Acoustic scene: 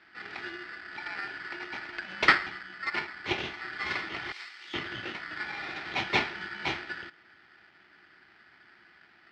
cafe